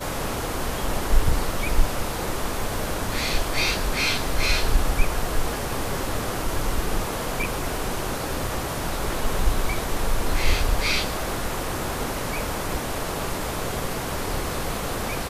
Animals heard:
Steller's Jay